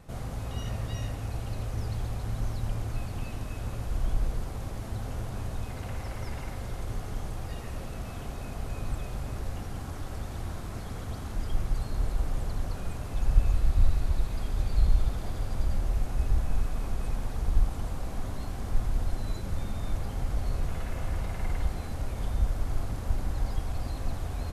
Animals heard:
Black-capped Chickadee, Blue Jay, Tufted Titmouse, unidentified bird